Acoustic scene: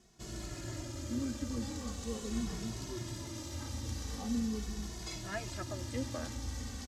restaurant